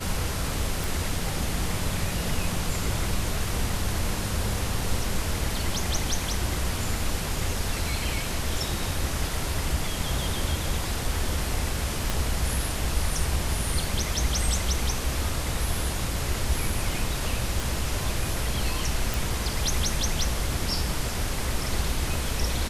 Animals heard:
House Wren